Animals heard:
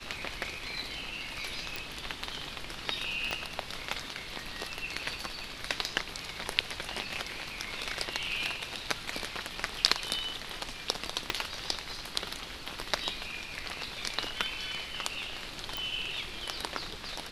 Apapane, Iiwi, Omao, Red-billed Leiothrix